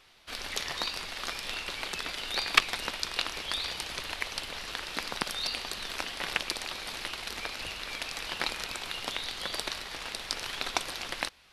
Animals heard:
Iiwi, Red-billed Leiothrix